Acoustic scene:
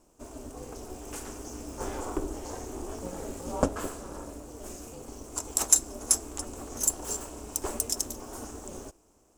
restaurant